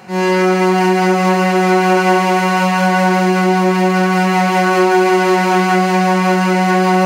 1514 S2stgorchFRK-F#2-TMc
Looped in Redmatica KeyMap-Pro. Samples have Note/Key data embedded in audio files. Just load into a sampler and hit the "automap" button, otherwise map to note names in the file names.
Bowed, Modeled-String-Orchestra, Multisample, Soft, Strings